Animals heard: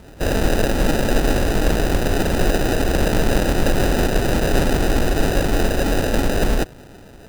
Ovenbird